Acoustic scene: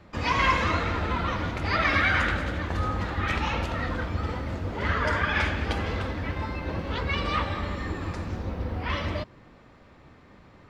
park